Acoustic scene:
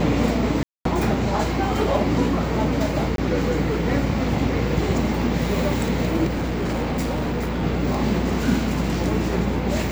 subway station